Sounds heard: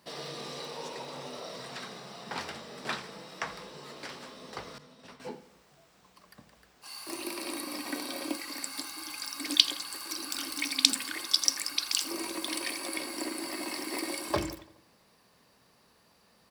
footsteps, running water